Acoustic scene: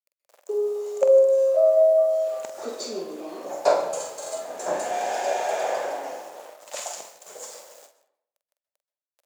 elevator